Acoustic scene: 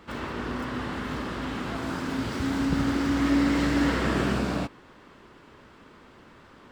street